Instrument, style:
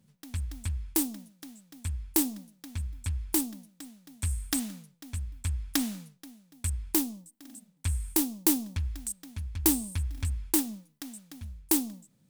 drum kit, funk